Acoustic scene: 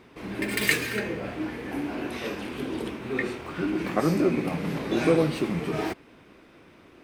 crowded indoor